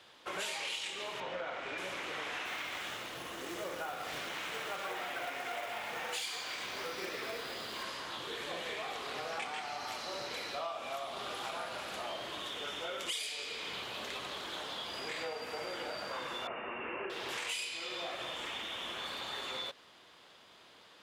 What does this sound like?
I heard some birds making a ruckus in a small plaza in the raval zone of Barcelona and stopped to make a recording. You can hear cars and motorbikes passing, people talking, an electric saw or something, birds chirping and pigeons flapping their wings. Mono, I'll upload the stereo version eventually.
ambience, ambient, barcelona, birds, cars, field, life, minidisc, mz-r50, passing, recording, street